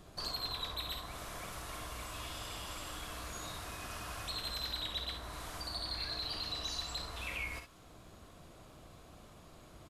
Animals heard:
Gray Catbird, Red-winged Blackbird